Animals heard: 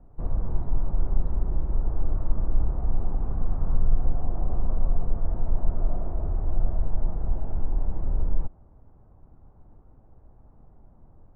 Black-throated Green Warbler, Brown Creeper, Ovenbird, Red-eyed Vireo